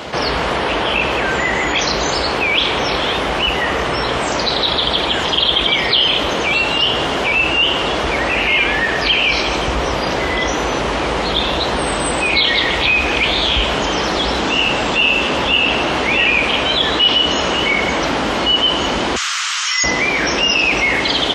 Forest Wind
I just went outside with a microphone and recorded the "Swedish Spring"
Nature, Birds, Trees, Forest